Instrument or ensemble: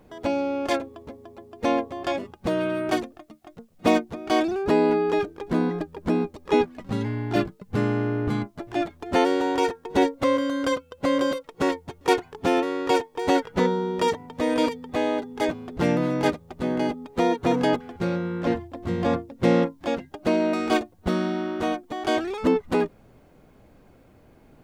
acoustic guitar